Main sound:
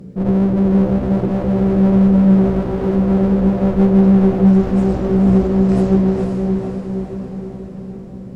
wind